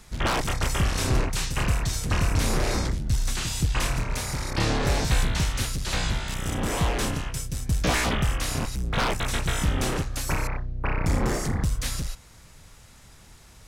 This is art and sound with some creepy and weird feels.
Ritual